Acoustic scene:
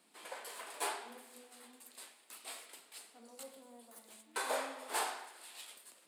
kitchen